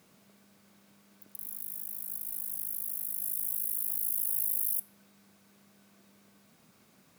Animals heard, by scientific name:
Orchelimum nigripes